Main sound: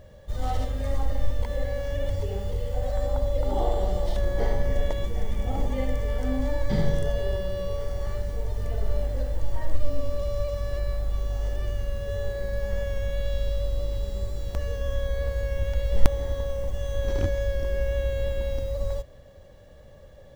mosquito